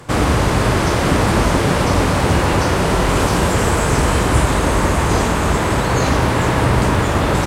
Medellin City Atmosphere Stereo
Ambience o atmosphere from Medellin with cars passing by and the city-noise Stereo. Recorded with Zoom H3-VR.
Atmosphere, City-Sound, Urban, Ambience, City-Noise